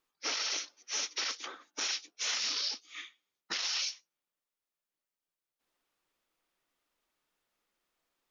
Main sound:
sniff